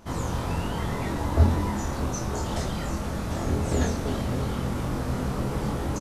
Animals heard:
Clay-colored Thrush, Rufous-capped Warbler